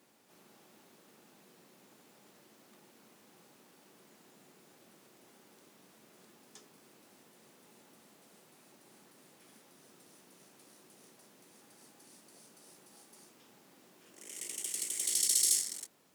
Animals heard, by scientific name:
Chorthippus eisentrauti